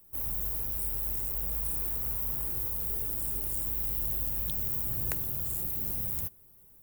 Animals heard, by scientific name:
Chorthippus brunneus